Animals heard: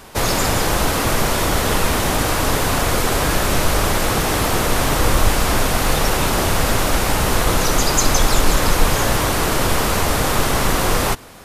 Wilson's Warbler